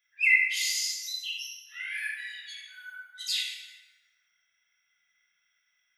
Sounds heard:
bird, wild animals, animal